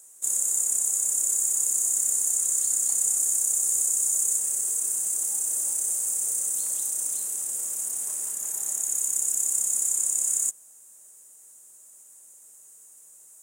Grasshoppers, and various insects. Summer, meadow, sun
meadow, grasshoppers, insects, sun, summer